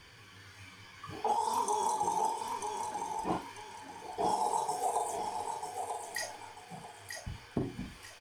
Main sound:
throat clearing